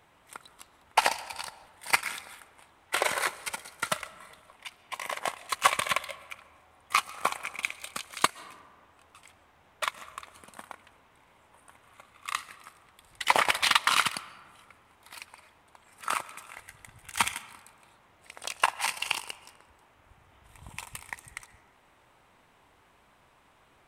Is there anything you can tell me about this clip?
little spot of ice on a street, in a village in Italy
simply walking on it to record the sound of ice-cracking
Bye
F.